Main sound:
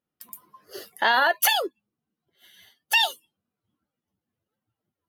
sneeze